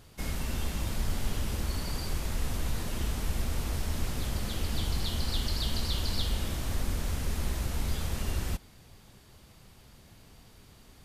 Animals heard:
Black-throated Green Warbler, Hermit Thrush, Ovenbird, Yellow-bellied Flycatcher